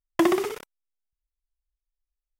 hitting a Pringles Can + FX